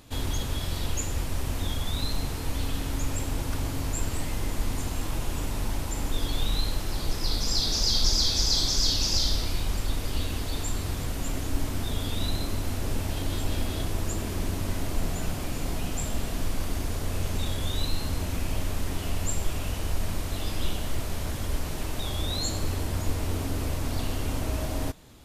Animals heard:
Black-capped Chickadee, Eastern Wood pewee, Ovenbird, Red-eyed Vireo, Scarlet Tanager